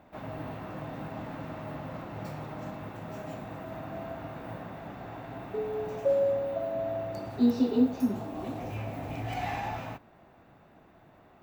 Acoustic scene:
elevator